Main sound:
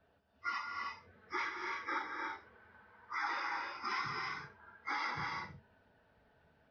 sniff